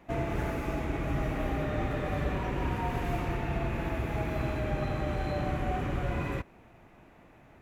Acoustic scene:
subway